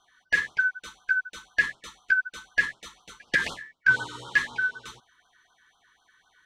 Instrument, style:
drum kit, rock